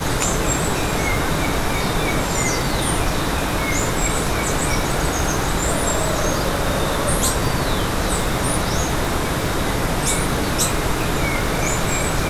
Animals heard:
Steely-vented Hummingbird, Yellow-backed Oriole